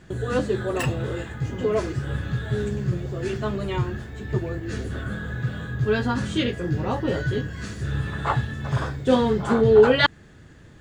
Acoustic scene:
cafe